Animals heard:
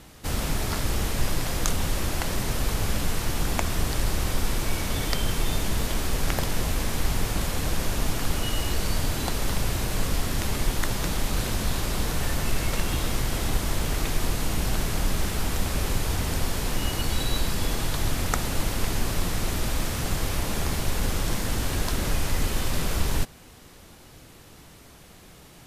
Hermit Thrush